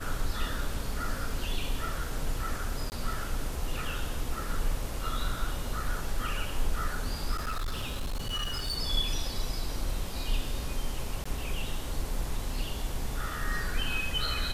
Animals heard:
American Crow, Eastern Wood pewee, Hermit Thrush, Red-eyed Vireo